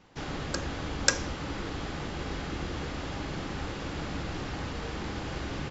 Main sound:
valve